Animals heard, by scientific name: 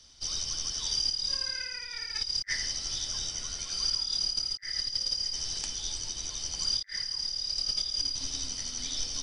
Physalaemus albonotatus, Pithecopus azureus